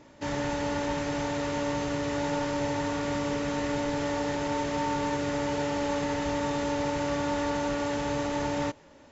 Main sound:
fan